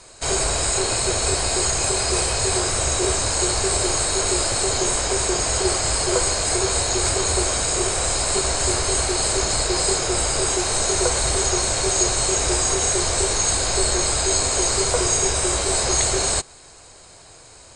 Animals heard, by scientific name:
Boana faber